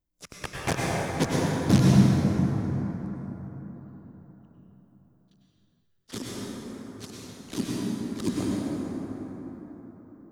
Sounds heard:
packing tape and duct tape, domestic sounds and home sounds